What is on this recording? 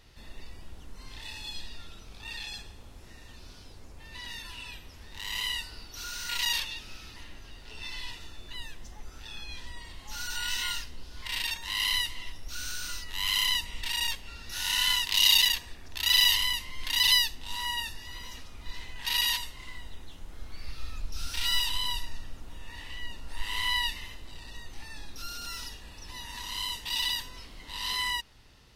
Perth Black Cockatoos at Dusk
This is a snippet of Perth's majestic bird life. The birds that feature in this recording are Black Cockatoos, and it was taken at the Kensington Bushland Reserve at dusk. These birds are tribal, have incredible energy, and are extremely communicative, and hearing them squawk is one of my favourite parts of living here.
australia, bird, birds, birdsong, cockatoo, field-recording, forest, nature, perth, summer, western-australia